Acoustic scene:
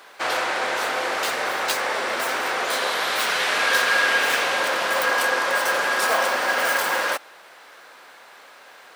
subway station